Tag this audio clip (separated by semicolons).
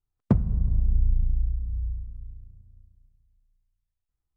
hits; hit; impact